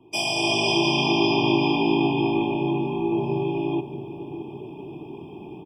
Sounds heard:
crash cymbal, cymbal, percussion, musical instrument, music